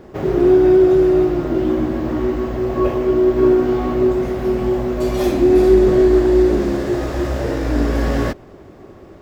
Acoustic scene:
cafe